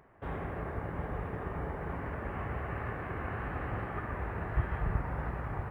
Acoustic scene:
street